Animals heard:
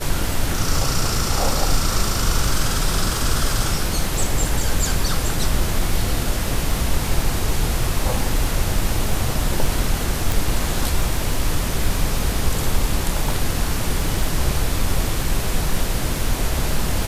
Red Squirrel